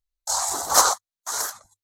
Taken bits and pieces from 189230__starvolt__shuffling-3-front and it sounded oddly like shoveling somehow...